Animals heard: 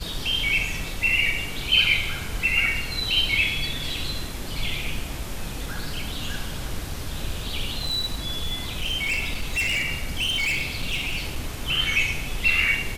American Crow, American Robin, Black-capped Chickadee, Eastern Kingbird, Mallard, Red-eyed Vireo